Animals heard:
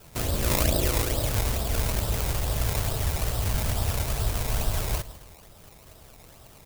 Gray Catbird